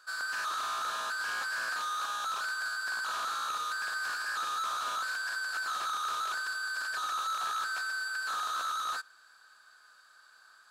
hi-passed bass, with lot of distorsionit "scream like a bastard"if i well remember was modulated by a square lfothis long version have a strange filtered tail- WARNING! this sound is very loud! -I needed aggressive sounds, so I have experienced various types of distortion on sounds like basses, fx and drones.Just distorsions and screaming feedbacks, filter and reverbs in some cases.
terror, soundtrack, heavy, noir, electro, distorsion, punch, horror, bass, warning, feedback, scream, annoying, hard, experiment, bad, dark, film, score, scary, illbient